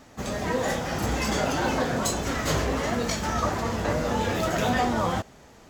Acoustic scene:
restaurant